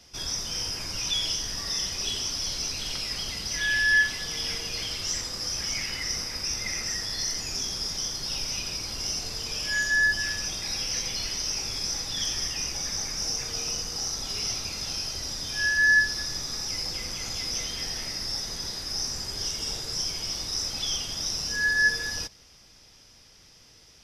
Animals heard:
Black-billed Thrush, Boat-billed Flycatcher, Buff-throated Saltator, Buff-throated Woodcreeper, Russet-backed Oropendola, Undulated Tinamou, White-winged Becard